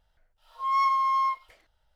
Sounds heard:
wind instrument and woodwind instrument, musical instrument, music